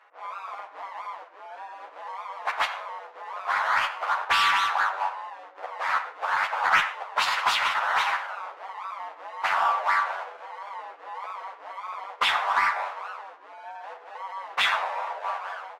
Micbl28rev4
Low, modulated hums with erratic zaps. Made on an Alesis Micron and processed.
zaps, synthesizer, micron, hum, alesis